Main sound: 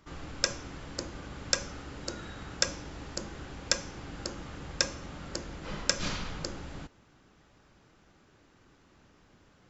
valve